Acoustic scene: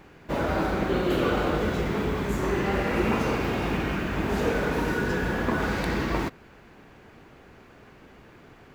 crowded indoor